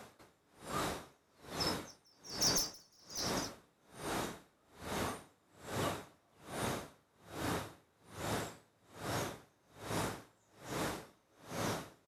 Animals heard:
Slate-throated Redstart